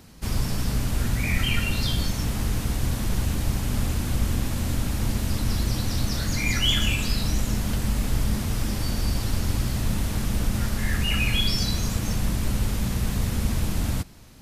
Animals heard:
Black-throated Green Warbler, Blackburnian Warbler, Swainson's Thrush, Yellow-rumped Warbler